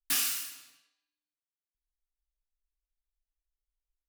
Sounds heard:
hi-hat, cymbal, percussion, musical instrument, music